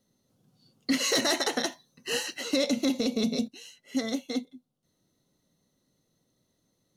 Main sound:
laughter